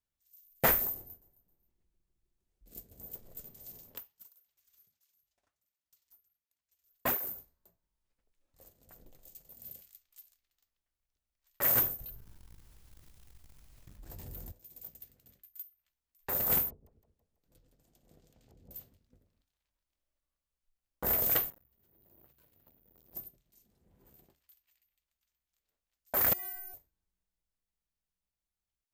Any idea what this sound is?
Quick Chain Drops
A series of loud, fast chain drops on a linoleum floor. Most of the brightness is around 14k if you want to EQ it out. Recorded with two Kam i2's into a Zoom H4N.
chains, ow, quick, drop, bright, fast